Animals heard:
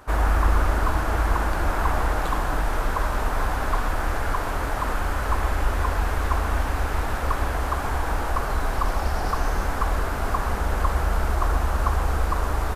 Black-throated Blue Warbler, Eastern Chipmunk